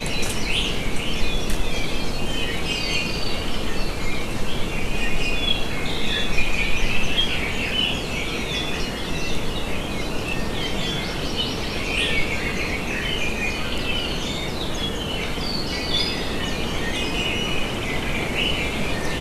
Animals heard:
Hawaii Amakihi, Iiwi, Red-billed Leiothrix